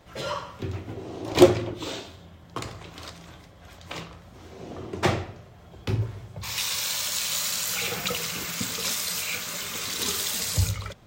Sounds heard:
footsteps, running water, wardrobe drawer open close